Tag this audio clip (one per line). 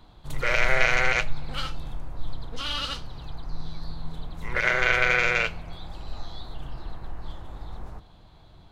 field
sheep